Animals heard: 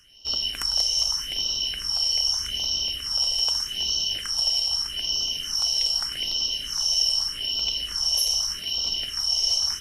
White-eared Ground-Sparrow